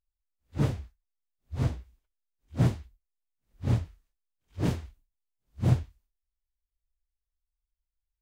swipes and whooshes boompole low slow and long swings stereo ORTF 8040
This sound effect was recorded with high quality sound equipment and comes from a sound library called Swipes And Whooshes which is pack of 66 high quality audio files with a total length of 35 minutes. In this library you'll find different air cutting sounds recorded with various everyday objects.
tennis, body, racket, swipes, punch, box, attack, fast, whooshes, whoosh, combat, swing, beat, swings, martial-arts, foley, kickbox, whip, battle, swipe, fighting